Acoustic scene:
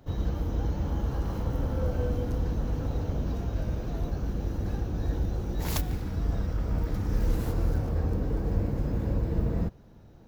car